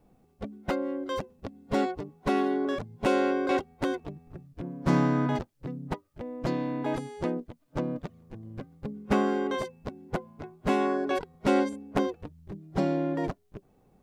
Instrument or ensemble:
acoustic guitar